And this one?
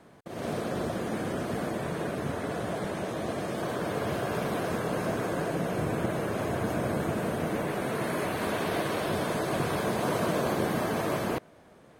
sea beach noise light wind
I'm not a sound pro. If you do not want the wind noise on the microphone, it is stereo so you can remove the "windy" track if you do not want it.
Enjoy and go create something fabulous!
not a music pro. all tracks recorded with just a smartphone and uploaded raw. use for whatever you want. enjoy!
beach, sea, waves, wind